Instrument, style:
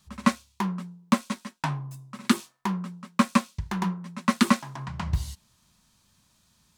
drum kit, rock